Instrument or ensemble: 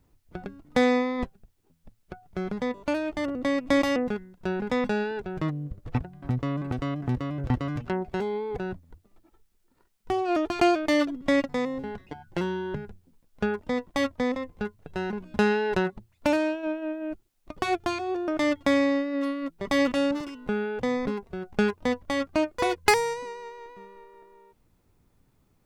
acoustic guitar